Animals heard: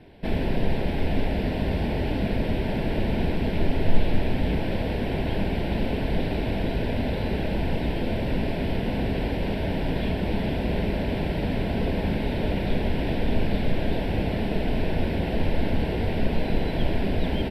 White-crowned Sparrow, unidentified bird